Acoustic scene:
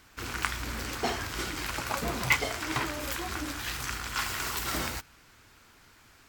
restaurant